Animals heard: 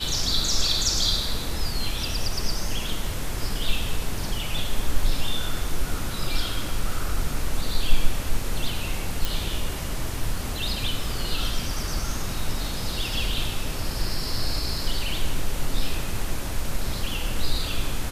American Crow, Black-throated Blue Warbler, Ovenbird, Pine Warbler, Red-eyed Vireo